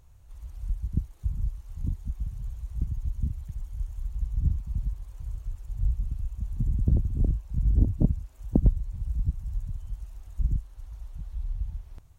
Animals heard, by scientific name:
Omocestus viridulus